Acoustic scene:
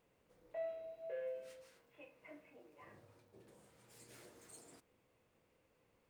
elevator